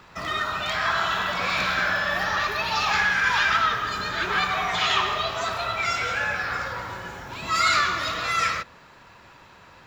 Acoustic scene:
park